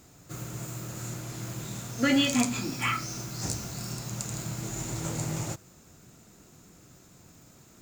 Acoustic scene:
elevator